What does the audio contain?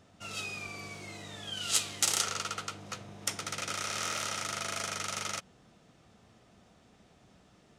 tools sondornova mixing 1
SONDOR NOVA, a high speed 35 mm cinema projector, running in a film sound mixing session (Barcelona). Recorded with MD Sony MZ-R30 & ECM-929LT microphone.